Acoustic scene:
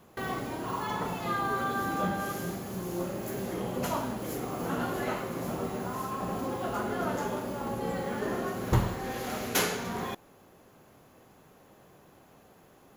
cafe